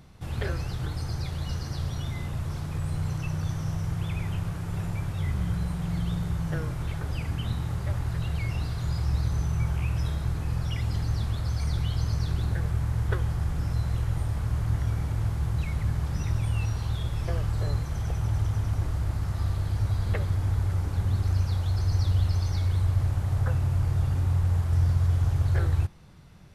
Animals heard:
Common Yellowthroat, Gray Catbird, Song Sparrow